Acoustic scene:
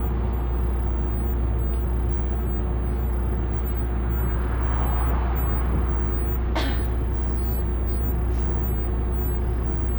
bus